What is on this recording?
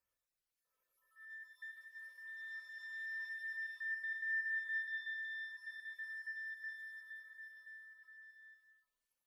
Part of the Good-sounds dataset of monophonic instrumental sounds.
instrument::flute
note::A
octave::5
midi note::69
good-sounds-id::224
Intentionally played as an example of bad-dynamics